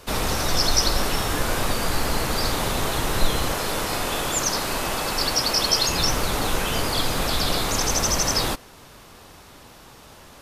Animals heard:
Mountain Chickadee, Red-breasted Nuthatch, Yellow-rumped Warbler